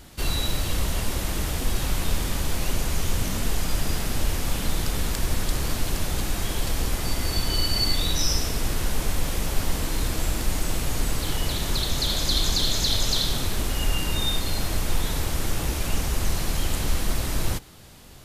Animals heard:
Black-throated Green Warbler, Blackburnian Warbler, Hermit Thrush, Ovenbird